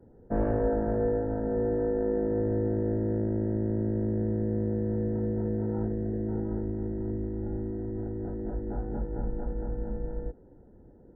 creepy ambient 2
ambient, anxious, creepy, loop, nightmare, scary, sinister, spooky, suspense, terrifying, terror, thrill, weird